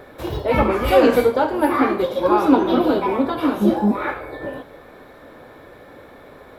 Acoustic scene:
crowded indoor